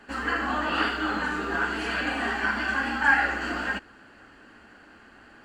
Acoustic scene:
crowded indoor